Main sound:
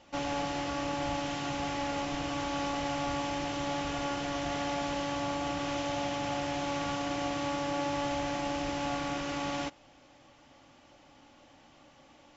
fan